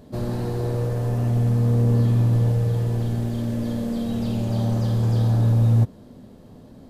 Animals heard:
Ovenbird, Pine Warbler